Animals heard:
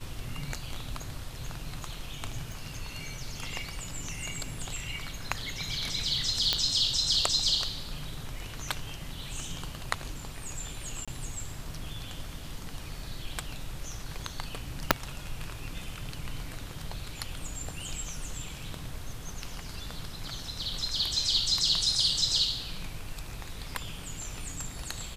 American Robin, Black-capped Chickadee, Blackburnian Warbler, Eastern Kingbird, Great Crested Flycatcher, Ovenbird, Red-eyed Vireo, Yellow Warbler